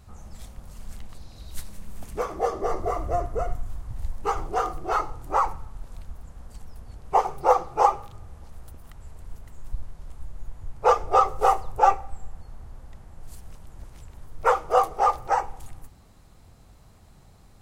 An insisting and annoying dog recorded in a forrest in Aarhus. Recorded both close and from a distant.